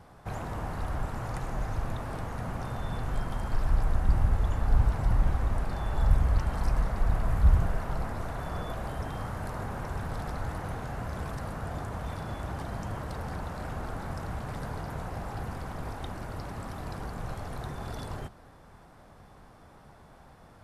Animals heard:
Black-capped Chickadee